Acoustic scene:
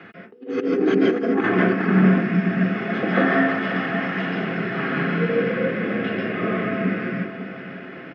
elevator